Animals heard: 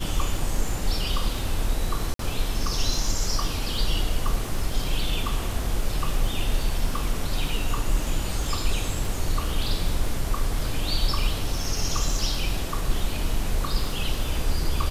Black-throated Green Warbler, Blackburnian Warbler, Eastern Wood pewee, Northern Parula, Red-eyed Vireo, Unknown Mammal